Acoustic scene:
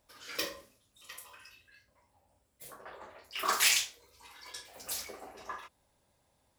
restroom